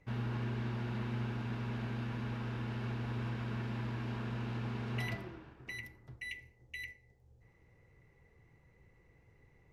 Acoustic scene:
kitchen